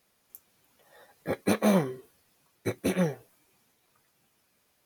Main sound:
throat clearing